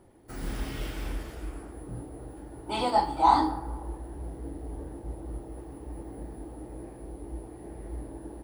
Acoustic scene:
elevator